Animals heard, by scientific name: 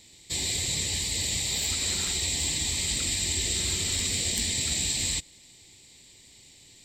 Tamasa tristigma